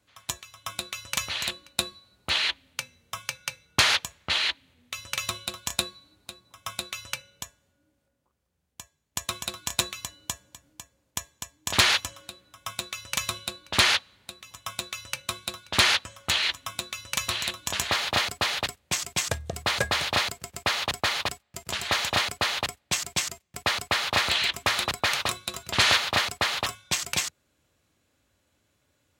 BZH Trumpet Buildup02
Break pattern created from sampled and processed extended trumpet techniques. Blowing, valve noise, tapping etc. Was cut up and edited using Max/MSP and Reaktor. Materials from a larger work called "Break Zero Hue"